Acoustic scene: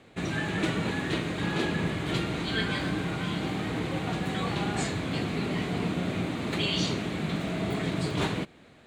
subway